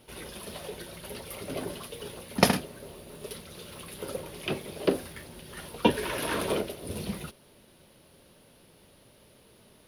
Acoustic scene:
kitchen